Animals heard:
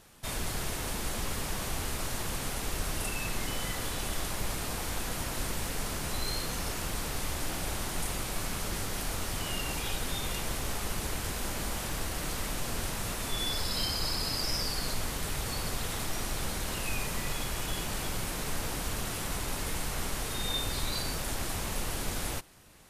Hermit Thrush, Orange-crowned Warbler